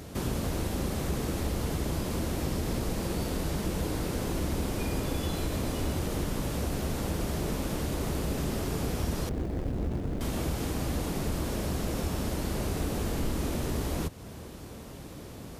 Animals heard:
Black-throated Green Warbler, Hermit Thrush